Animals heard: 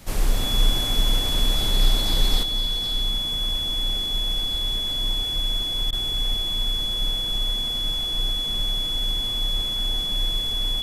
Ovenbird, Purple Finch